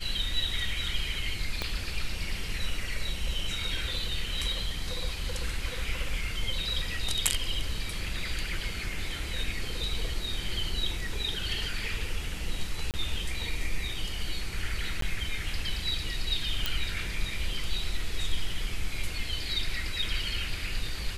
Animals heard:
Apapane, Omao